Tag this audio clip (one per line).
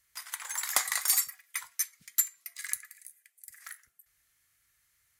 breaking
broken
debris
glass
shatter
smash
smashing